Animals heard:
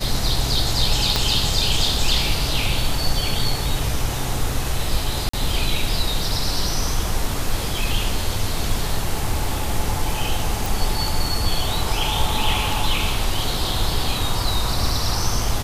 Black-throated Blue Warbler, Black-throated Green Warbler, Mourning Warbler, Ovenbird, Red-eyed Vireo, Scarlet Tanager